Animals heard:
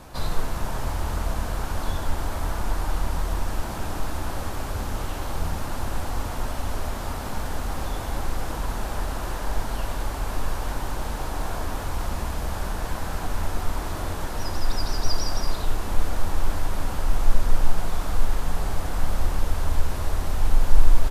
Blue-headed Vireo, Yellow-rumped Warbler